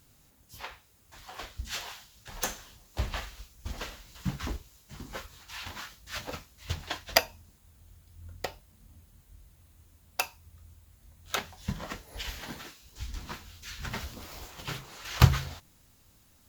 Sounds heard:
footsteps, light switch